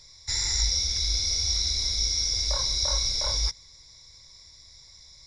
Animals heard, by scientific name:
Boana albopunctata, Boana lundii